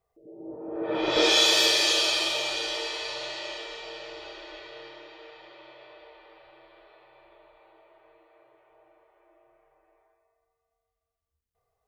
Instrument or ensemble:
suspended cymbal